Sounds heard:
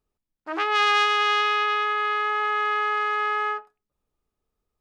trumpet, brass instrument, musical instrument, music